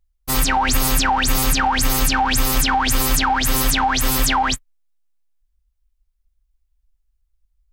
110 BPM, C Notes, Middle C, with a 1/4 wobble, half as Sine, half as Sawtooth descending, with random sounds and filters. Compressed a bit to give ti the full sound. Useful for games or music.
1-shot, processed, LFO, synthesizer, wobble, notes, porn-core, wah, electronic, synthetic, Industrial, digital, techno, bass, dubstep, synth